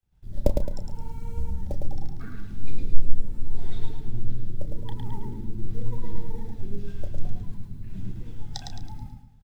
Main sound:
mosquito